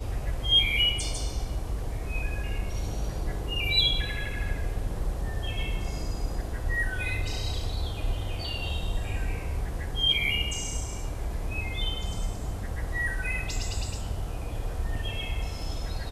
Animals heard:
Veery, Wood Thrush